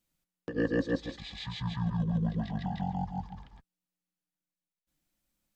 "off to see the wizard" randomly recorded during a music recording session, run through a pitch shifter and a delay and maybe a few other filters.
voicerecording, offtoseethewizard